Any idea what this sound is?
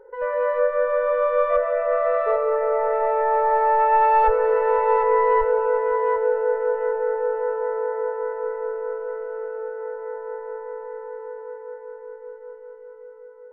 3 Coil Pad
High flute-like pad with a long tail.
flute, high, pad, sweet, synth